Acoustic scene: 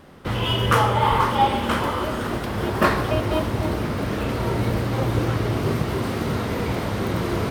subway station